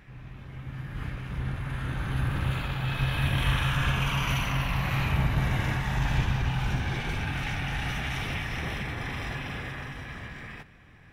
snowmobiles pull away far